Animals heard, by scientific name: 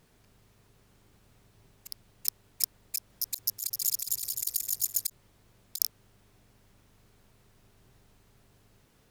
Eupholidoptera smyrnensis